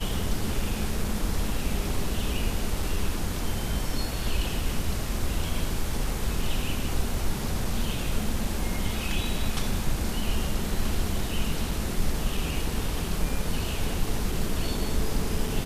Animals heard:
Hermit Thrush, Red-eyed Vireo